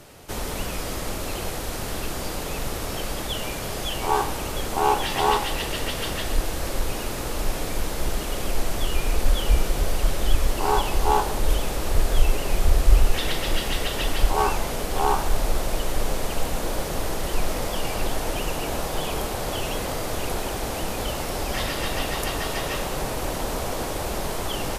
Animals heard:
American Robin, Common Raven, Steller's Jay